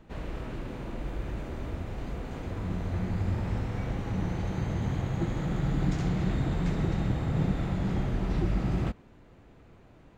SKYLINE Jecklin disk 01
Recording from top floor clarion hotel oslo. Recording from the terrace suite of the hotel and i have been useing two omni rode mikrofones on a jecklin disk. To this recording there is a similar recording in ms, useing bothe will creating a nice atmospher for surround ms in front and jecklin in rear.